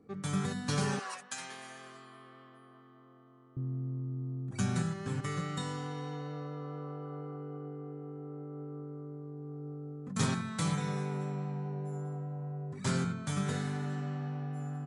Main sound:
guitar